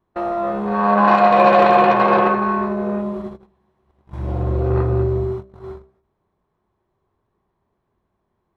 Heavy wrought-iron cemetery gate opening. Short sample of the groaning and rattling sound of the hinges as the gate is moved. Field recording which has been processed (trimmed and normalized).
hinges, groan, iron, gate, creak, metal